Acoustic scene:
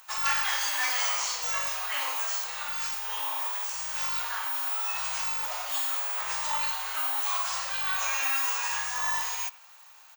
cafe